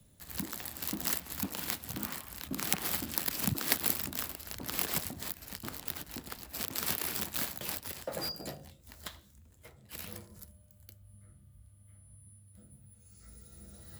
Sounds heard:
footsteps